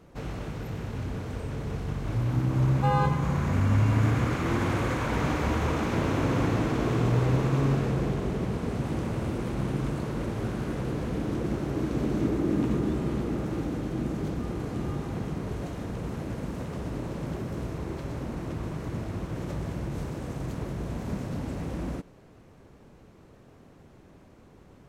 Katuhäly, kaupunki, talvi / Street in the city in the center of Helsinki in the 1970s, winter, cars, trams, footsteps, constant traffic, horn 3:10
Katuliikennettä Helsingissä Kolmen Sepän patsaalla 1970-luvulla. Autoja, askeleita, raitiovaunu, 3'10" auton torvi. Tasaista kaupunkiliikennettä.
Paikka/Place: Suomi / Finland / Helsinki
Aika/Date: 21.12 1978